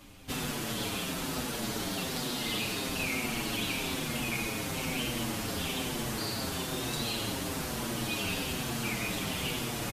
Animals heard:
American Robin, Eastern Wood pewee, Red-eyed Vireo